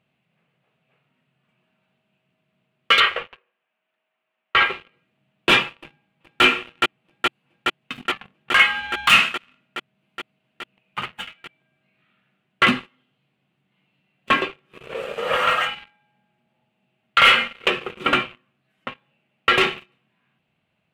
Panela- Pan
Som de panela
pots, cooking, kitchen, chef, pan, frying, pot, metal, stove, pans